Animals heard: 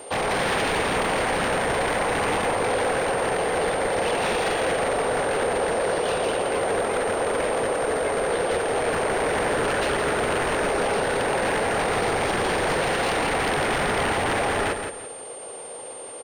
Black-and-white Warbler, Black-throated Green Warbler, Chestnut-sided Warbler, Ovenbird, Red-eyed Vireo, Rose-breasted Grosbeak, White-breasted Nuthatch, Wood Thrush